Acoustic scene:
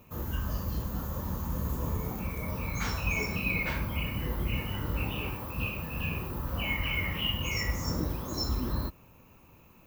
park